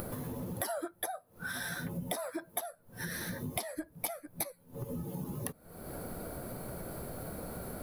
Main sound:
cough